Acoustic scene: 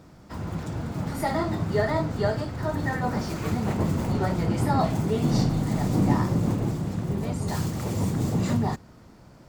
subway